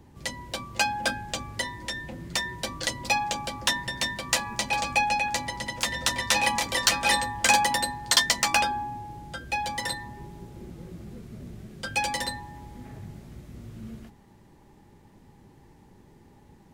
YVONNE scaryguitar
The creepy sound of a guitar.
classical, nylon, Plucked, strings